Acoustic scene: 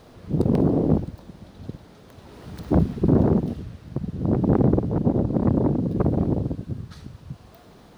residential area